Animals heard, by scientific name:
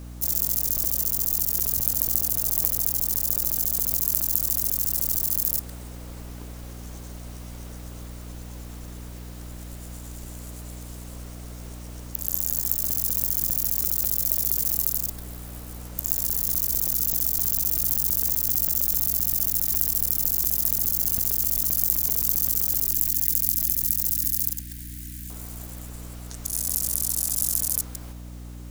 Conocephalus fuscus